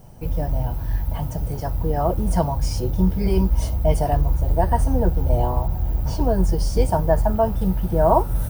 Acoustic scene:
car